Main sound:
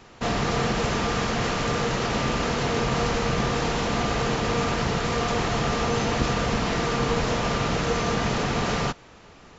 fan